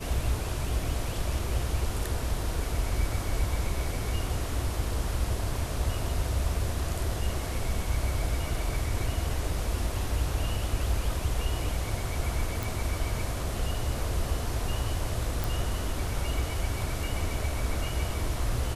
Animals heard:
White-breasted Nuthatch